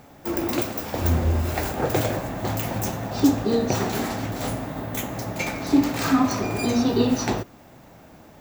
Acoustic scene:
elevator